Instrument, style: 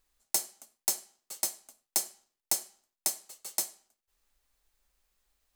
drum kit, hiphop